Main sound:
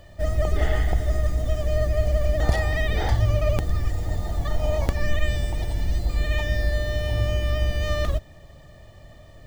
mosquito